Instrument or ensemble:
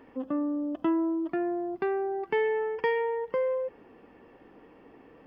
electric guitar